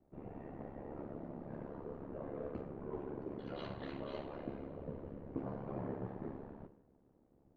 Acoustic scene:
subway station